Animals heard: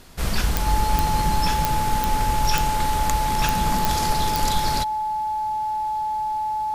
Ovenbird, Red Squirrel, Yellow-rumped Warbler